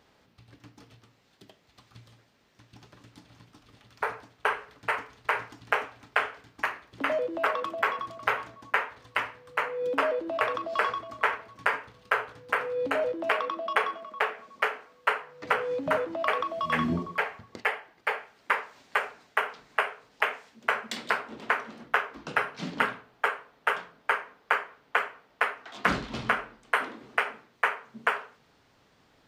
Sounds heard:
keyboard typing, phone ringing, window open close